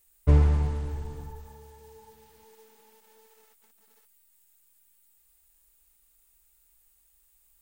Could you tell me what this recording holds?
Suspense Orchestral Soundtrack - Hurricane
free, classical-music, timpani, strings, emotional, cinematic, suspense, music, film, epic, atmosphere, ambient, drama, orchestra, score, outro, violin, orchestral, hans-zimmer, misterbates, movie, best, sypmhonic, background, soundtrack, dramatic